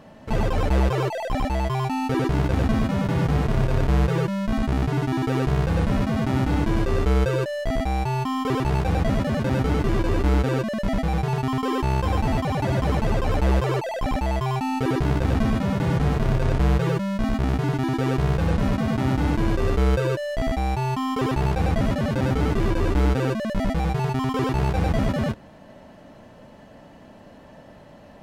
My Arcade
chiptune melody done with Beepbox and Wavepad sound editor for Arcade type
games if desire.
Arcade, chiptune, computer, robot